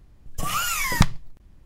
chair hydraulic
An office chair being lowered. Recorded with an AT4021 into a modified Marantz PMD661.
chair, office, piston, air, foley, mechanical, hydraulic